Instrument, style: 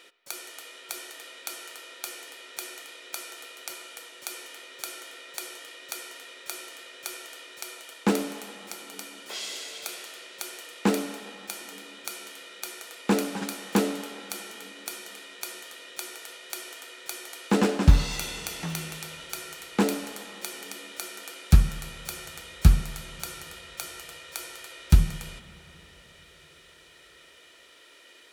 drum kit, jazz